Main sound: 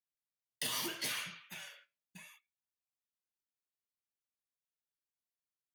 cough